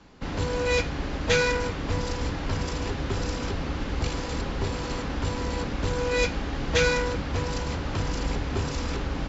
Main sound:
slide rail